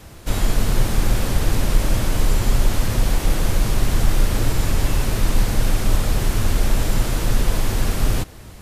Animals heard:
Hermit Thrush